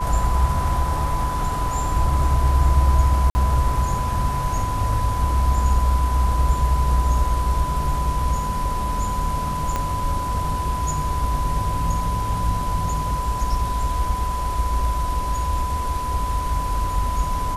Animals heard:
Black-capped Chickadee